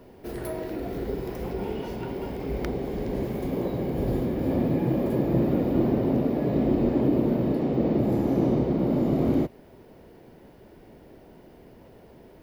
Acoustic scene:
subway